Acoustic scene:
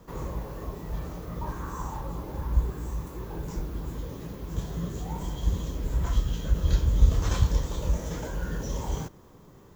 residential area